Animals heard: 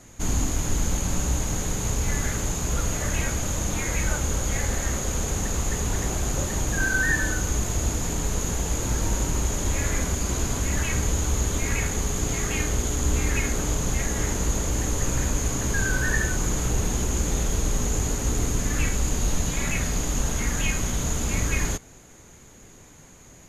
Long-tailed Manakin